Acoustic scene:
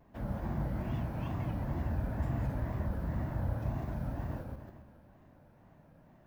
residential area